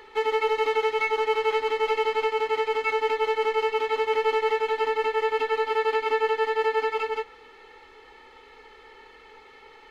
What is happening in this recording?
violin tremolo A3
tremolo, violin